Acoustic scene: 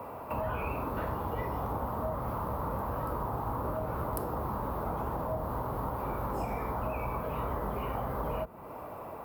park